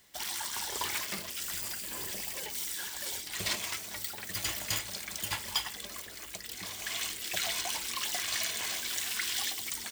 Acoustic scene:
kitchen